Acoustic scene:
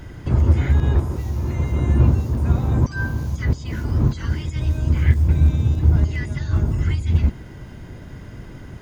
car